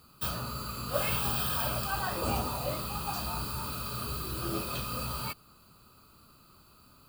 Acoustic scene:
kitchen